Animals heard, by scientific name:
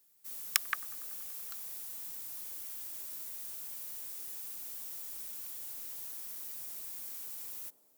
Omocestus bolivari